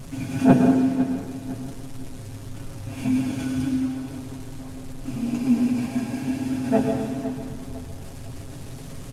full soda can slid across table. Four instances. Recorded with a Sony ECM-99 stereo microphone to SonyMD.